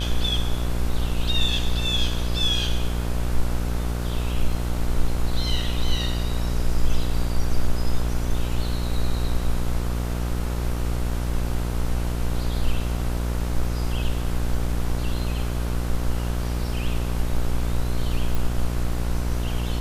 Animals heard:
Black-throated Green Warbler, Blue Jay, Eastern Wood pewee, Red-eyed Vireo, Winter Wren